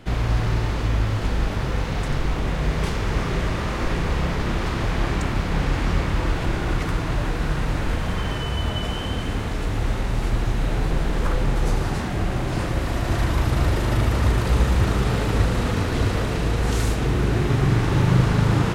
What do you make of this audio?
Ambience Urban PgMaritim Sant Carles de la Rapita
Urban Ambience Recording at Passeig Martitim, Sant Carles Rapita, August 2019. Using a Zoom H-1 Recorder.
SantCarlesRapita, Urban